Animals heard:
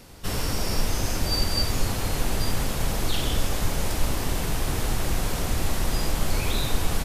Black-throated Green Warbler, Blue-headed Vireo